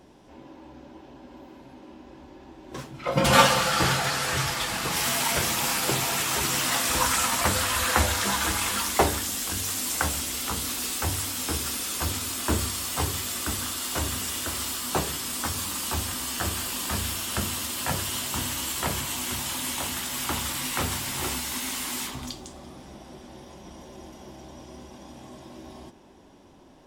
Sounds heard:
footsteps, running water, toilet flushing